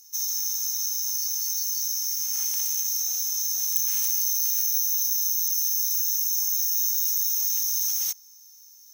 Recorded early September 2016, midnight, Kashiwa, Japan. Equipment: Zoom H2N on MS stereo mode.